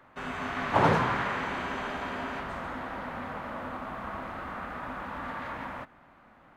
18092014 s3 under flyover 001
Fieldrecording made during field pilot reseach (Moving modernization
project conducted in the Department of Ethnology and Cultural
Anthropology at Adam Mickiewicz University in Poznan by Agata Stanisz and Waldemar Kuligowski). Under the S3 flyover in Świebodzin (on the crossroad with the national road no. 92).
street, traffic, poland, road, flyover, fieldrecording, wiebodzin, noise, car, lubusz